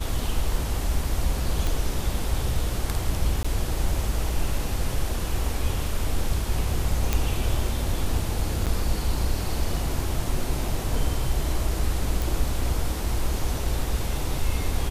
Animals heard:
Black-capped Chickadee, Hermit Thrush, Ovenbird, Pine Warbler